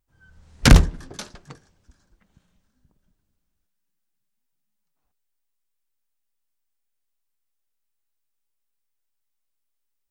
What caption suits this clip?
Front door slam
Closing the front door to my house.
close, door, slam